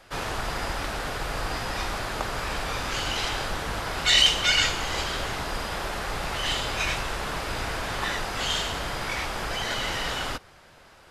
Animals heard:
Crimson-fronted Parakeet